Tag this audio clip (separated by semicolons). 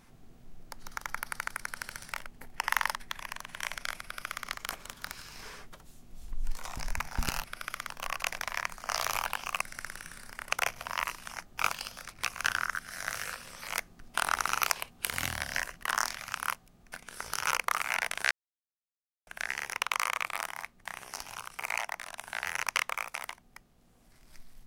floor; foam; mat; scrape; scraped; scraping